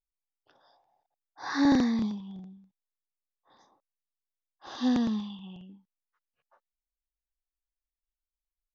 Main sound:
sigh